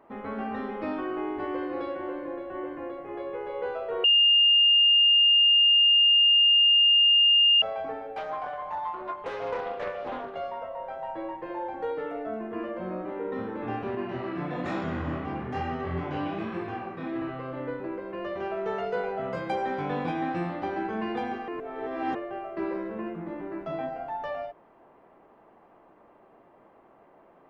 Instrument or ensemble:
solo piano